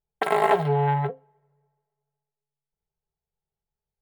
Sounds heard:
musical instrument, music